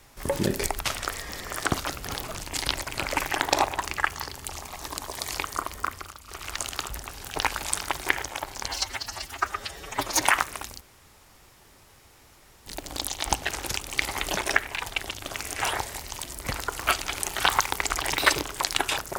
Pumpmkin Guts 5
Pumpkin Guts Squish
guts, pumpkin, squish